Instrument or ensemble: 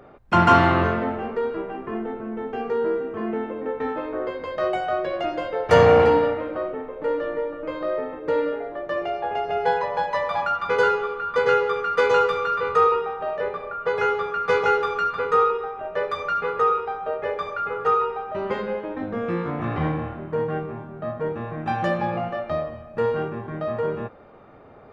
solo piano